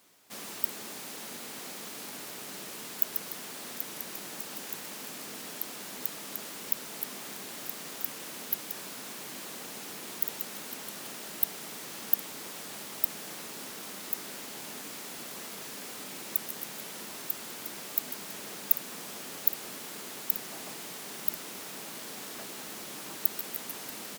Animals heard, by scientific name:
Leptophyes laticauda